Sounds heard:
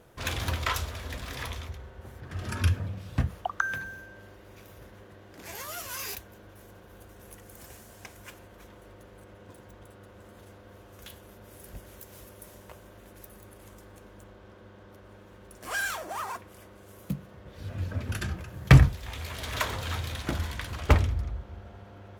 phone ringing, wardrobe drawer open close